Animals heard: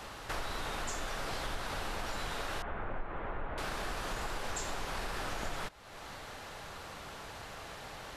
Yellow Warbler